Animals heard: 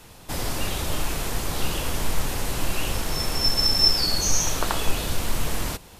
Black-throated Green Warbler, Red-eyed Vireo